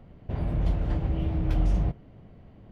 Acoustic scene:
bus